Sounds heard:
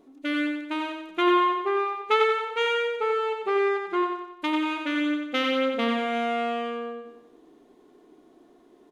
wind instrument and woodwind instrument, musical instrument, music